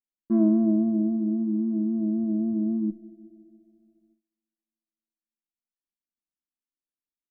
another simple pad